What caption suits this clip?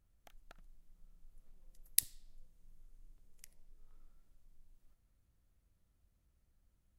Sound recording in and around the house of K.
home, domestic, indoor, lighter